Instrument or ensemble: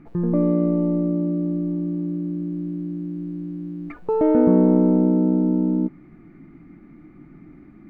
electric guitar